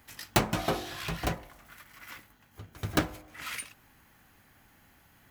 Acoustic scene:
kitchen